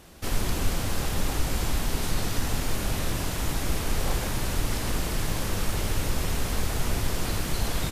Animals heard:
Winter Wren